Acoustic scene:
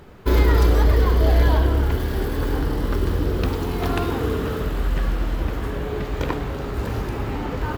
residential area